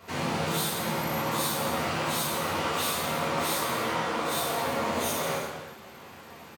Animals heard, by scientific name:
Dorisiana noriegai